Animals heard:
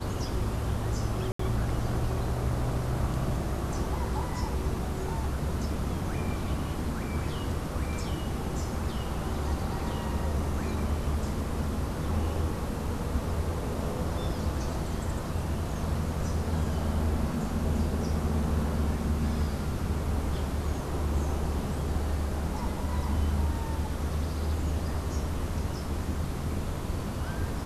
Melodious Blackbird, Rufous-capped Warbler